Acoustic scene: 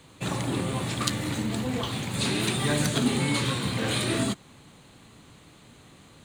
crowded indoor